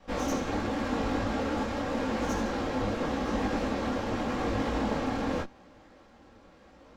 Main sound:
fan